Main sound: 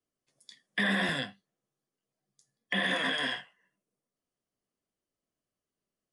throat clearing